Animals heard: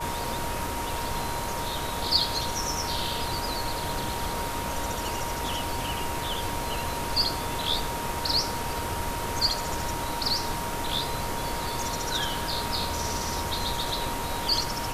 Dusky Flycatcher, Fox Sparrow, Mountain Chickadee, Mountain Quail, Western Tanager, Yellow-rumped Warbler